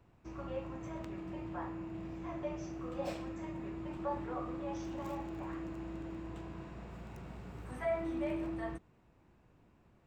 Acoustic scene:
subway